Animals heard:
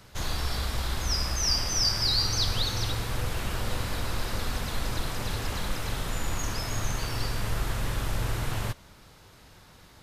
Brown Creeper, Louisiana Waterthrush, Ovenbird